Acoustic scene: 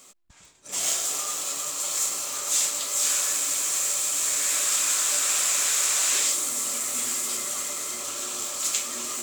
restroom